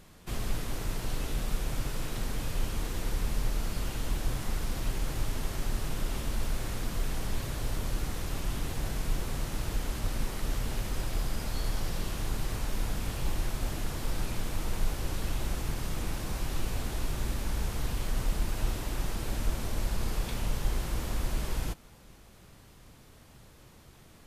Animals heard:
Black-throated Green Warbler, Red-eyed Vireo